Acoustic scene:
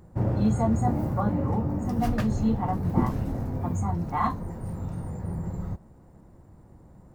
bus